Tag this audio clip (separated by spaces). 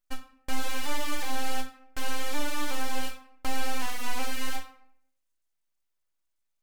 162-bpm distorted hard synth